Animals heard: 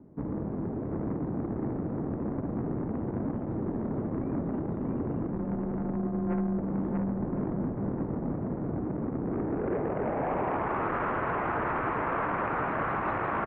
Dusky Flycatcher, Fox Sparrow, MacGillivray's Warbler